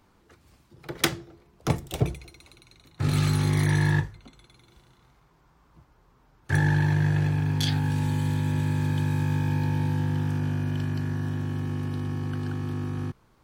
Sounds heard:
coffee machine